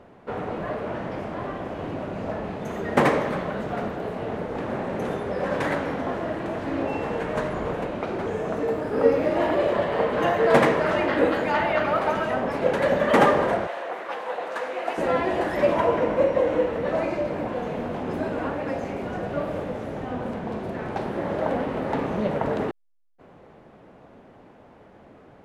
Recording made on 17th feb 2013, with Zoom H4n X/y 120º integrated mics.
Hi-pass filtered @ 80Hz. No more processing
Interior from green park underground station on london. in front of control doors